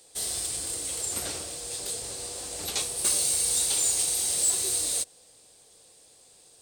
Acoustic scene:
bus